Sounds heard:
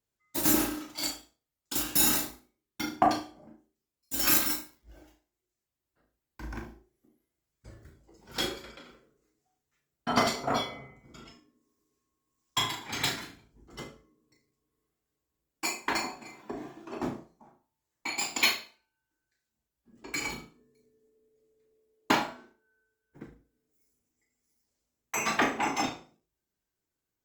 cutlery dishes